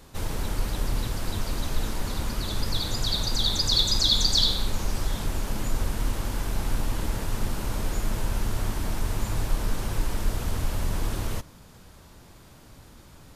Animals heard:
Ovenbird